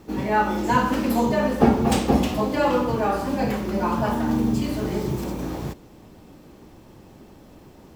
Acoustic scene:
cafe